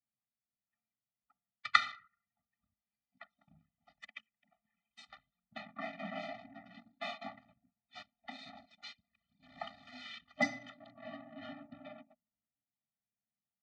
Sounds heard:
cutlery dishes, footsteps, light switch